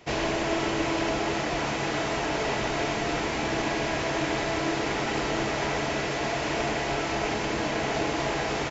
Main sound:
fan